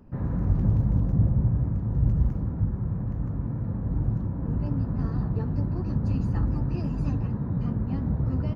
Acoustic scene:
car